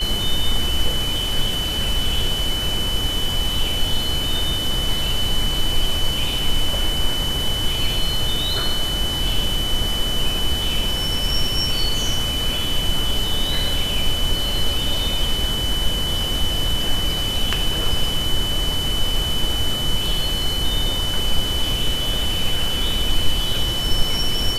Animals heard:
Black-capped Chickadee, Black-throated Green Warbler, Blue Jay, Eastern Wood pewee, Red-eyed Vireo, Rose-breasted Grosbeak